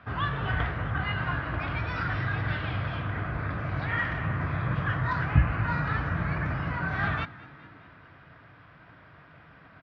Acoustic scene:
park